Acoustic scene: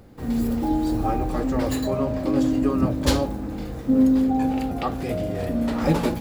restaurant